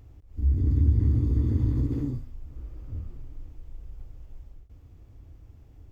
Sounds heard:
breathing, respiratory sounds